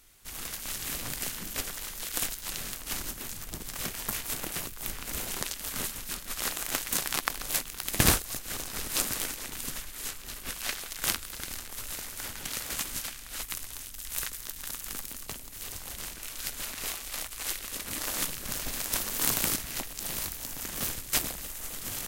Bubble Wrap Crinkle Close
Ambient crinkling bubble wrap, close to the mic. Stereo Tascam DR-05